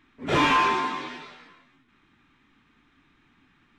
BB Hit2 70x slower
A processed BB hitting a whip cream can. Part of my new '101 Sound FX Collection'
gun, tink, bb-gun, pow, bb, slowed, dink, proccesed, bang, hit, shot